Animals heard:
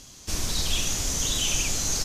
Black-and-white Warbler, Black-throated Blue Warbler, Red-eyed Vireo